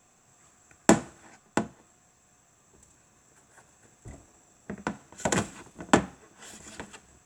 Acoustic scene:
kitchen